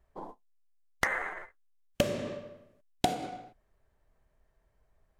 corkscrew mix
uncorking several bottles of wine
bottle, opening